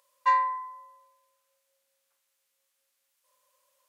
A skillet hit with a spoon